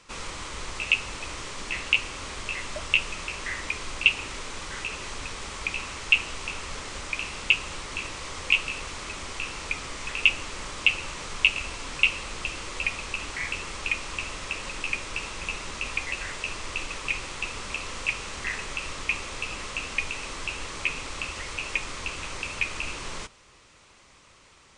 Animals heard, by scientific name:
Boana bischoffi, Sphaenorhynchus surdus